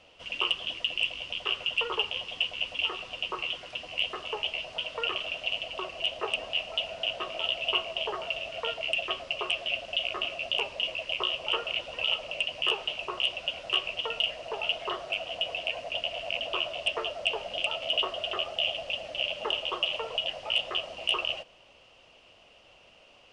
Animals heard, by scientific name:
Boana faber, Rhinella icterica, Sphaenorhynchus surdus